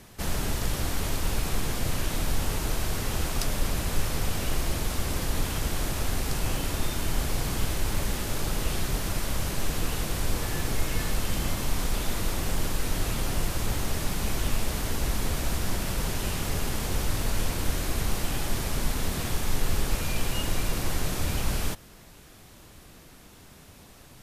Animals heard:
Hermit Thrush